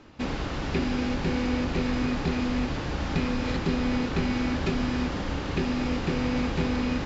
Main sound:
slide rail